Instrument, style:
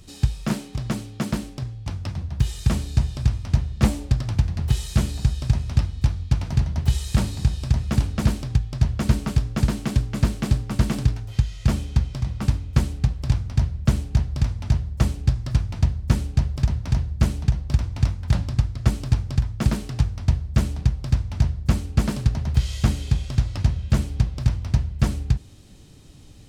drum kit, jazz